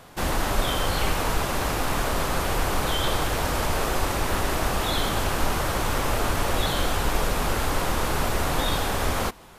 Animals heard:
Blue-headed Vireo